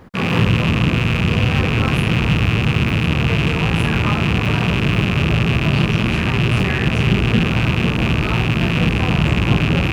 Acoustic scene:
subway